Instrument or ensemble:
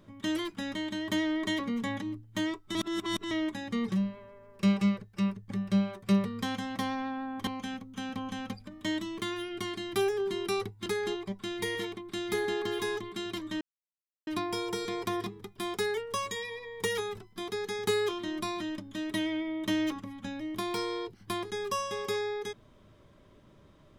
acoustic guitar